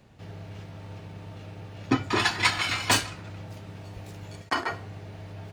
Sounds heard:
cutlery dishes, microwave